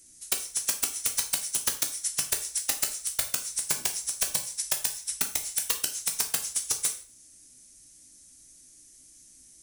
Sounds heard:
rattle (instrument), percussion, musical instrument, music